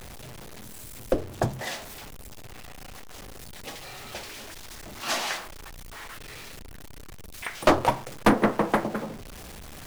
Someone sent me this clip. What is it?
more throwing
another recording of a rock or stone being thrown in a london house (outside)